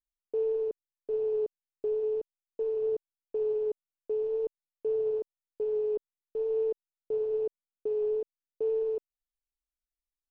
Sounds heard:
alarm, keyboard (musical), musical instrument, music